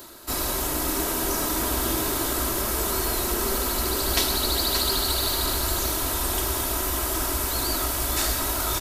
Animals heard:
Black-throated Blue Warbler, Eastern Wood pewee, Pine Warbler